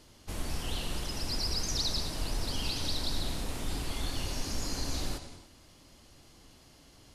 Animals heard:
Chestnut-sided Warbler, Northern Parula, Red-eyed Vireo